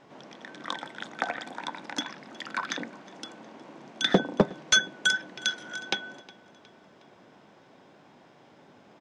noises made while serving tea. Soundman OKM capsules into FEL preamp, iRiver H120 recorder